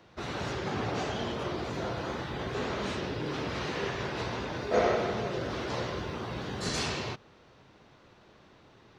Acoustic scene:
restaurant